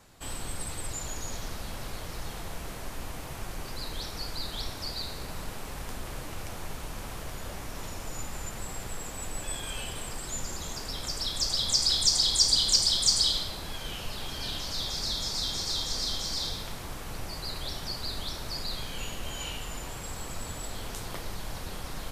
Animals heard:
Blue Jay, Common Yellowthroat, Golden-crowned Kinglet, Ovenbird